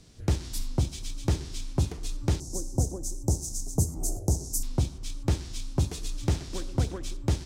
120bpm Loop P105
Processed acid-loop 120 bpm with drums and human voice